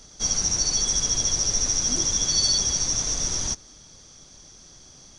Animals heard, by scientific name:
Leptodactylus latrans